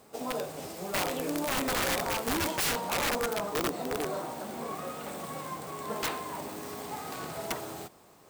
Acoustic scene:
restaurant